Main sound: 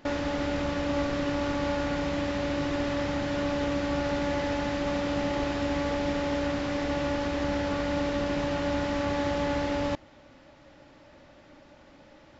fan